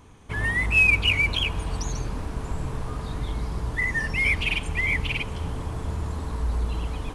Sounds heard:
bird vocalization and bird call and bird song, bird, wild animals, animal